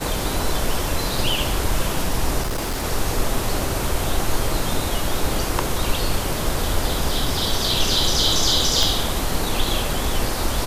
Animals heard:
Ovenbird, Red-eyed Vireo, Veery